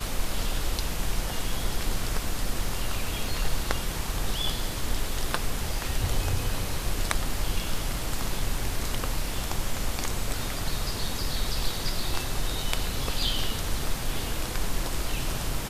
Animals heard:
Blue-headed Vireo, Ovenbird, Red-eyed Vireo